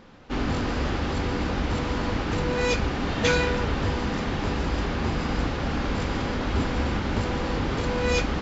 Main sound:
slide rail